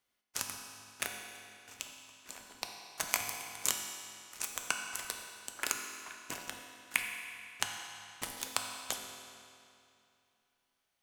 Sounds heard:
crack